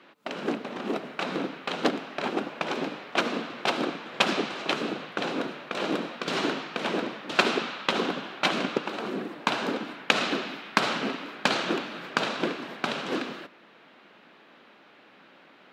Rope Lano 2
Moving the rope on the wooden floor
floor, gym, lano, Rope, wooden